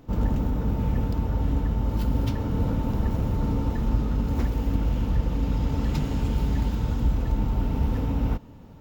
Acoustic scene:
bus